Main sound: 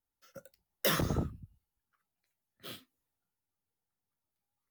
cough